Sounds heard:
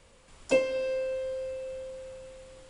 piano, keyboard (musical), musical instrument, music